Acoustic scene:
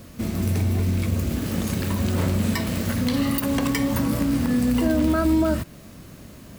restaurant